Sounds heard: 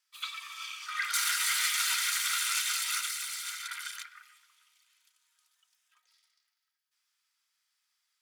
toilet flush, domestic sounds and home sounds